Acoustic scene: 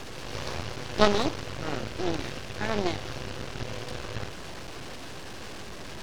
restaurant